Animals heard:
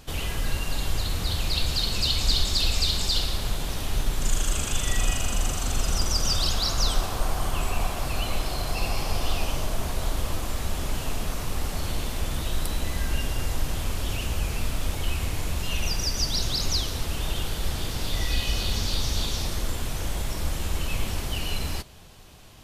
American Robin, Black-throated Blue Warbler, Chestnut-sided Warbler, Eastern Wood pewee, Ovenbird, Red Squirrel, Wood Thrush